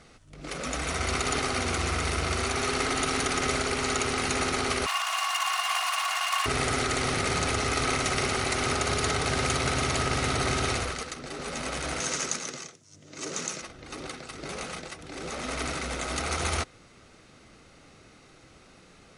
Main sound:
sewing machine